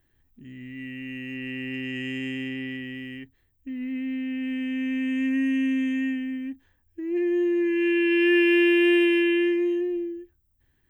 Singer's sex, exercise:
male, long tones